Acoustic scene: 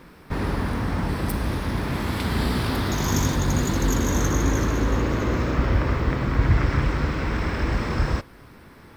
street